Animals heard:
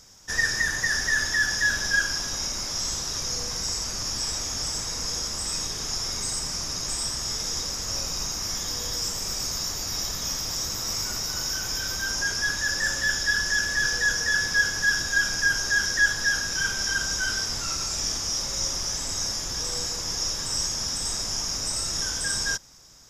Buff-throated Woodcreeper, unidentified bird